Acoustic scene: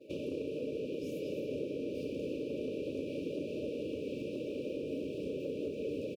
subway